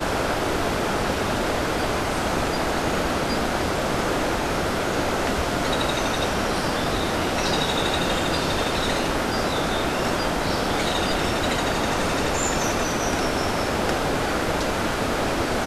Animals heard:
Hoffmann's Woodpecker, Rufous-tailed Hummingbird